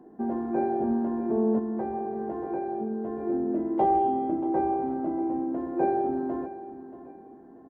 Piano loops 013 octave down short loop 120 bpm
Piano, bpm, free, 120bpm, reverb, 120, loop